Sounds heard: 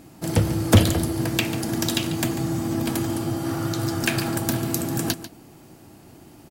microwave, running water